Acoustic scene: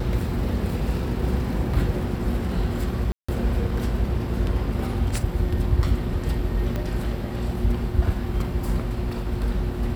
residential area